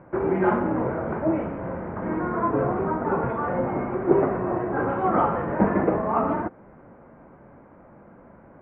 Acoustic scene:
cafe